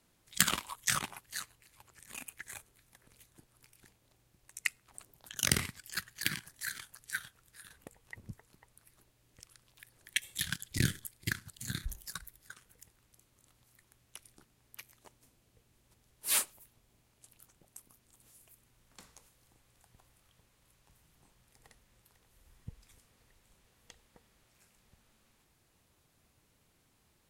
Dog Chewing Snack
Sound of my dog happilly chewing a snack.